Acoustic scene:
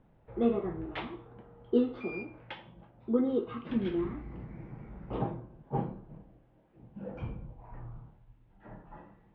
elevator